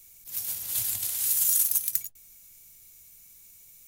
Coins Pouring 09
A simple coin sound useful for creating a nice tactile experience when picking up coins, purchasing, selling, ect.
sfx, Purchase, Game, indiedev, Sell, indiegamedev, Coin, games, gaming, Coins, gamedeveloping, Realistic, videogame, Currency, gamedev, Money, Gold, Video-Game, videogames